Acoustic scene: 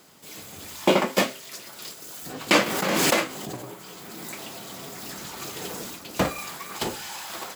kitchen